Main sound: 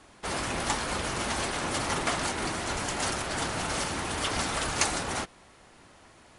rain